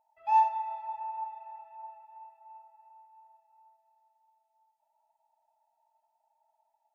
small piccolo flute sample made with electronic music-software
flute, hall, piccolo